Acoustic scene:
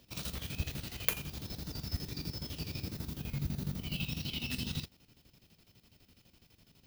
park